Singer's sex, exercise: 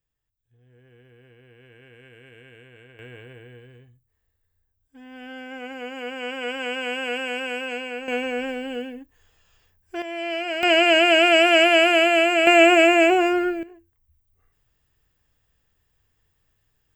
male, long tones